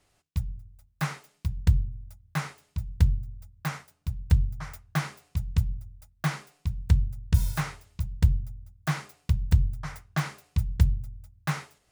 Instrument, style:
drum kit, rock